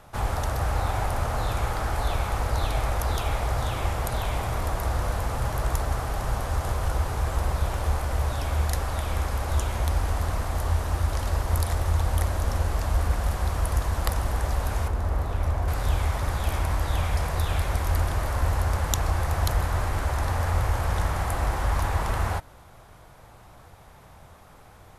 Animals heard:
Northern Cardinal